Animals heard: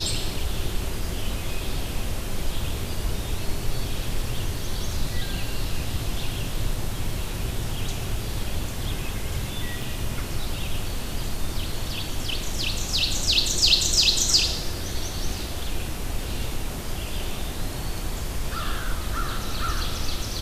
American Crow, Chestnut-sided Warbler, Eastern Wood pewee, Ovenbird, Red-eyed Vireo, Wood Thrush